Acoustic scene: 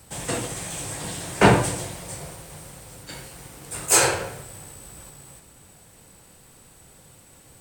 elevator